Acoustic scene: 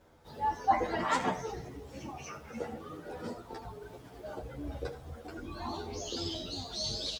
residential area